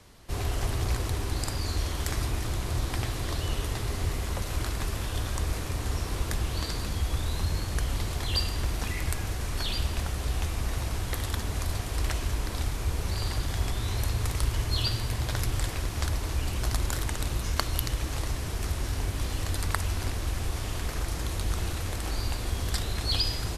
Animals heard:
Eastern Wood-Pewee, unidentified bird